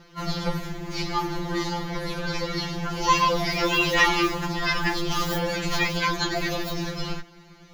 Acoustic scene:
park